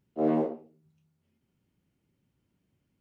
One-shot from Versilian Studios Chamber Orchestra 2: Community Edition sampling project.
Instrument family: Brass
Instrument: F Horn
Articulation: staccato
Note: D#2
Midi note: 39
Midi velocity (center): 95
Microphone: 2x Rode NT1-A spaced pair, 1 AT Pro 37 overhead, 1 sE2200aII close
Performer: M. Oprean